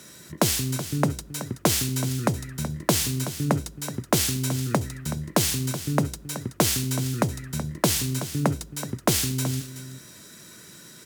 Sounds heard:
bass guitar, guitar, plucked string instrument, musical instrument, music